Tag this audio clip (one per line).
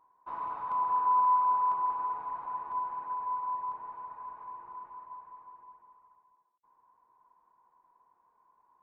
1000hz
1kHz
beep
echo
electronic
ping
reverb
reverberant
reverberating
signal
sonar
submarine
underwater